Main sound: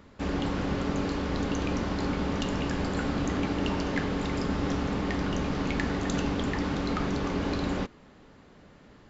pump